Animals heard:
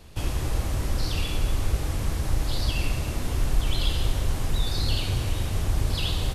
Red-eyed Vireo